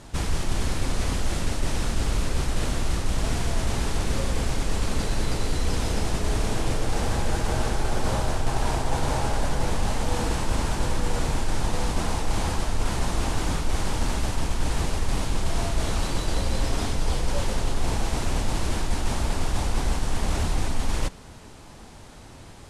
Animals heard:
Golden-crowned Kinglet, Yellow-rumped Warbler